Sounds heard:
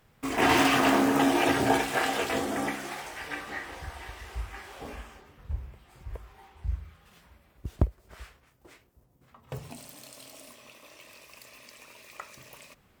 footsteps, running water, toilet flushing